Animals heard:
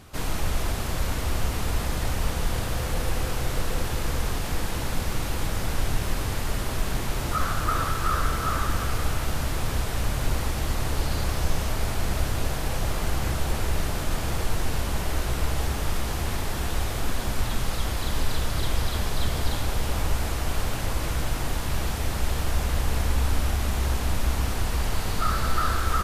American Crow, Black-throated Blue Warbler, Ovenbird, Pine Warbler